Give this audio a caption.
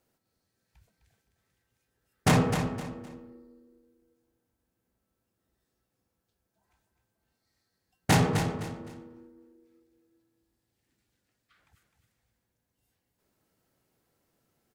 Turnstile RX
Weird old turnstile that I found at this place while I was booming for a movie. Hearty metallic ratcheting and clunking sounds.